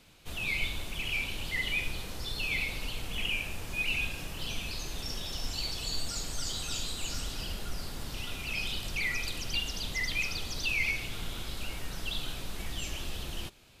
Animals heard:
American Robin, Black-and-white Warbler, Indigo Bunting, Ovenbird, Red-eyed Vireo